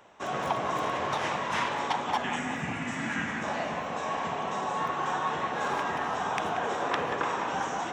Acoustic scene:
cafe